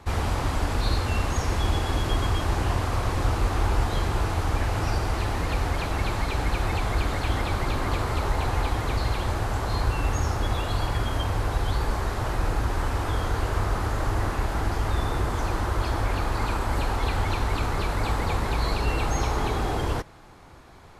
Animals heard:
Gray Catbird, Northern Cardinal, Song Sparrow